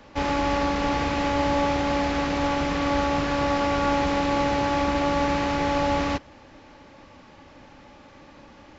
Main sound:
fan